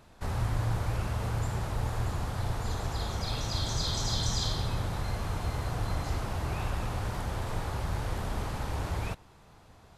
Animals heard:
Great Crested Flycatcher, Ovenbird